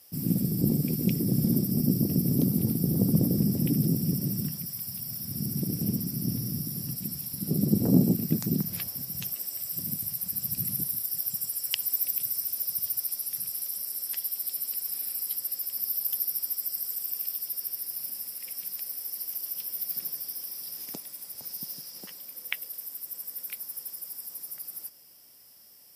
country crickets
Nature field recording on a dirt road near Amber Lake, a private lake in Livingston Manor, New York, USA.
crickets, nature, birds, summer, field-recording, country